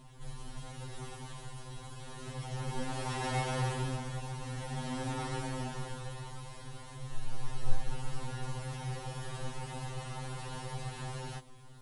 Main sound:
car